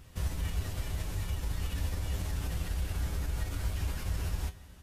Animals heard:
Red-breasted Nuthatch, Unknown